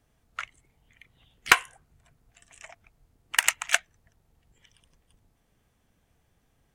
Pumping and shooting a Pumpmaster 760 .177 BB gun
Two pump ups and shots from a Pumpmaster 760 .177 caliber BB gun.
177, air, air-rifle, bb, gun, pump, pumpmaster, rifle, shoot